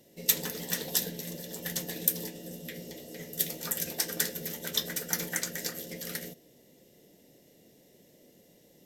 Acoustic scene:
restroom